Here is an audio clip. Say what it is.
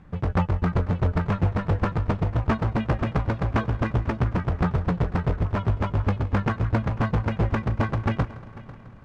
Arp3LO
Created with a miniKorg for the Dutch Holly song Outlaw (Makin' the Scene)
arp, bass